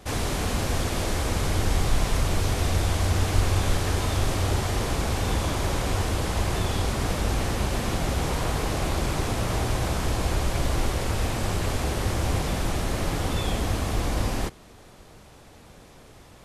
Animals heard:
Blue Jay